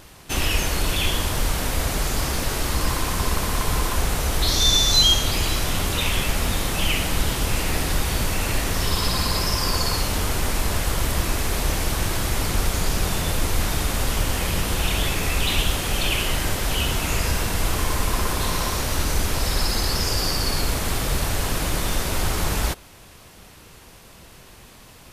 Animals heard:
Hermit Warbler, Orange-crowned Warbler, Western Tanager